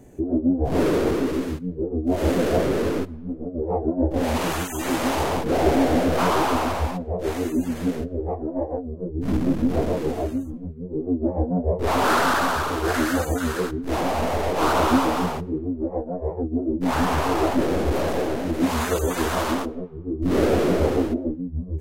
Machinery BM
Various artificially created machine or machinery sounds.
Made on Knoppix Linux with amSynth, Sine generator, Ladspa and LV2 filters. A Virtual keyboard also used for achieving different tones.
Factory, Machine, Machinery, Mechanical